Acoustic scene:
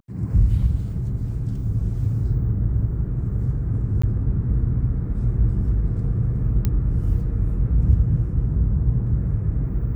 car